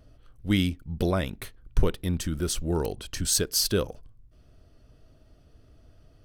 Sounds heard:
male speech and man speaking, speech, human voice